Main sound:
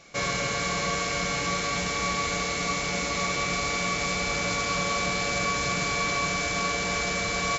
pump